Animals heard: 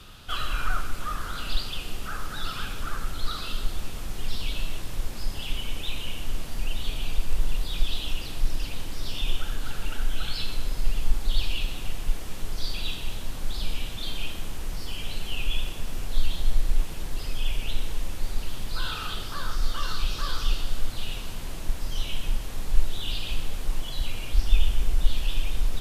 American Crow, Ovenbird, Red-eyed Vireo